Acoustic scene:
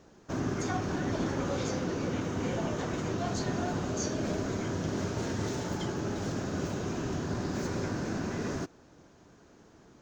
subway